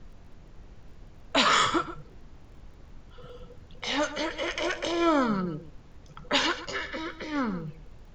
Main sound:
throat clearing